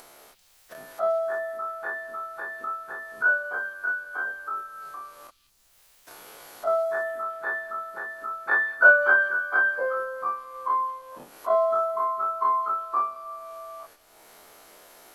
Peaceful Piano Loop
Recoded on a Razer mini.
Piano, Peaceful, Ambiance, atmosphere, Loop